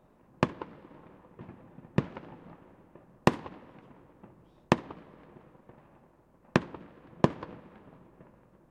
New year fireworks
background, year